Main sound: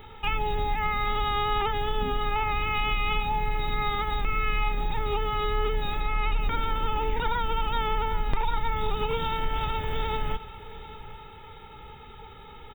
mosquito